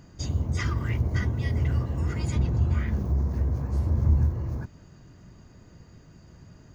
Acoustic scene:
car